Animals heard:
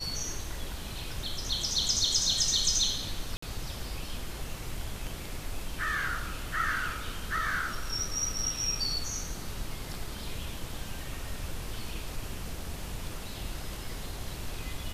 American Crow, Black-throated Green Warbler, Ovenbird, Red-eyed Vireo, Wood Thrush